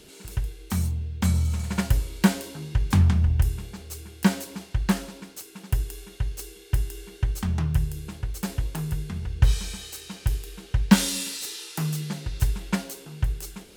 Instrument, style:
drum kit, jazz